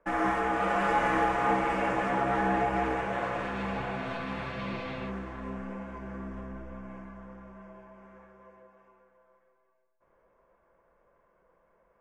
cinema transient atmosph
Digital sound desing.
Waves: Gladiator-AT Crowd MF and a tenor choir voice
digital, sfx, fx, strange, soundeffect, effect, freaky, sound, sounddesign, abstract, desing, sound-design, future, electric, sci-fi, weird